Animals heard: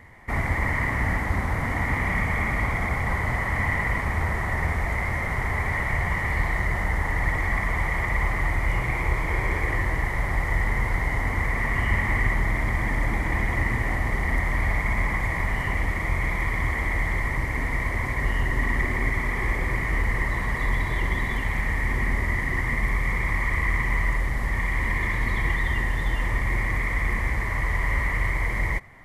Veery